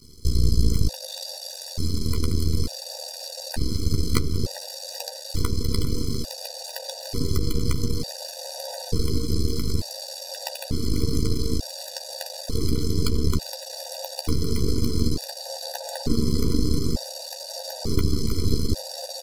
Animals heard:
Northern Cardinal